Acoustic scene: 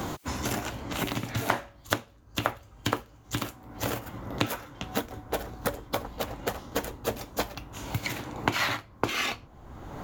kitchen